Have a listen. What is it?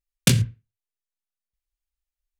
⇢ GREAT Tom Real Top
Real Tom. Processed in Lmms by applying effects.